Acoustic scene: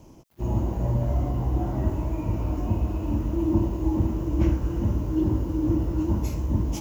residential area